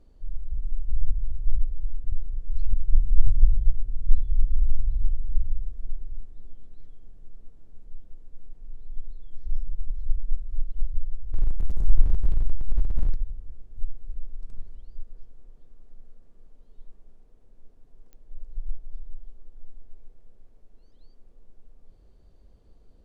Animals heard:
Hawaii Amakihi